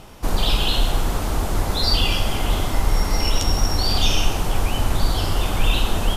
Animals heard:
Black-throated Green Warbler, Red-eyed Vireo